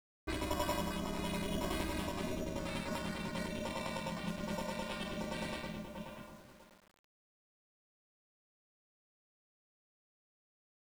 strings, fork, vibration